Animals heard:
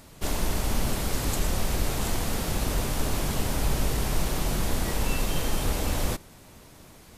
Hermit Thrush